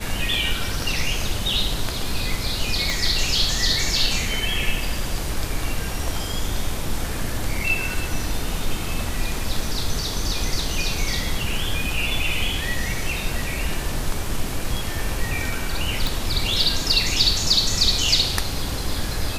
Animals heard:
Black-throated Blue Warbler, Black-throated Green Warbler, Eastern Wood pewee, Ovenbird, Rose-breasted Grosbeak, Scarlet Tanager, Wood Thrush